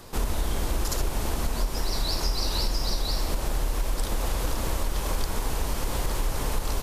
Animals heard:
Common Yellowthroat